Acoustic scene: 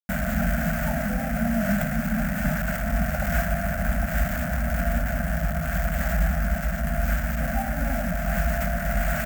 subway station